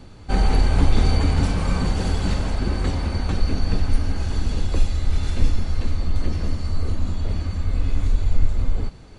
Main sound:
train